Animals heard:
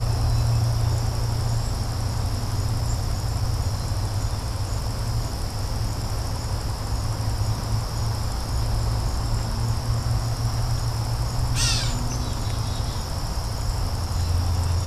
Black-capped Chickadee, Gray Catbird